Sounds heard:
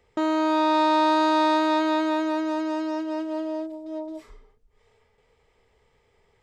wind instrument and woodwind instrument, musical instrument, music